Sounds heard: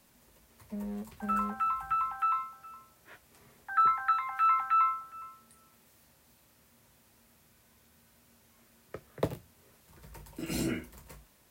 keyboard typing, phone ringing